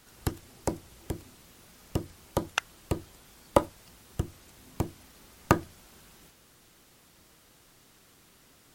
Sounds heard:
tap